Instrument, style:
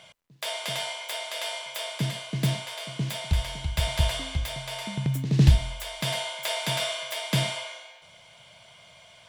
drum kit, jazz